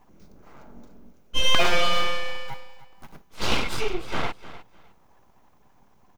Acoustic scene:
elevator